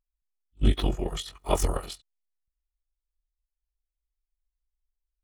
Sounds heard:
human voice